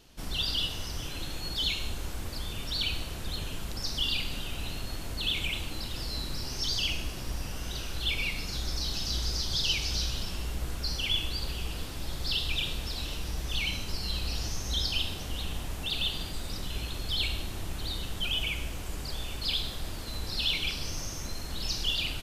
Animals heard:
Black-throated Blue Warbler, Black-throated Green Warbler, Eastern Wood pewee, Ovenbird, Red-eyed Vireo